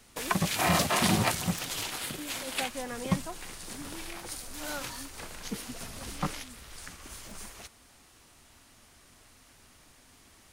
wood cart pushed through tall grass by group of people speaking spanish rattle squeak a little